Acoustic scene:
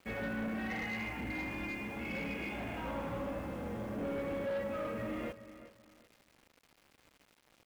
cafe